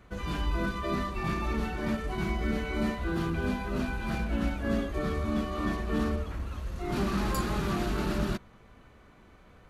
carousel brighton
The carousel of brighton beach.
amusement, brighton, carousel, drehorgel, fair, faire, fairground, hurdy-gurdy, karussell, merry-go-round, rides, street-organ